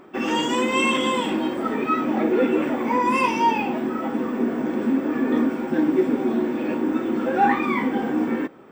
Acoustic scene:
park